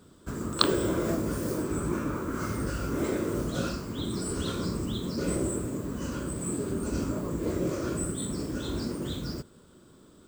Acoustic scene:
park